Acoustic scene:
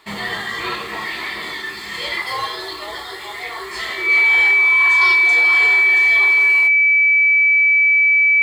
crowded indoor